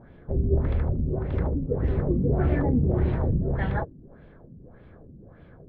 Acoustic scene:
bus